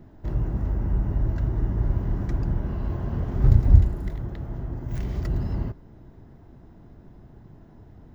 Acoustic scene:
car